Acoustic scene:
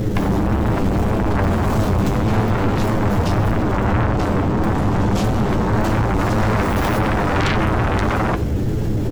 elevator